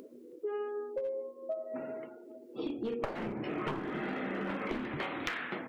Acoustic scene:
elevator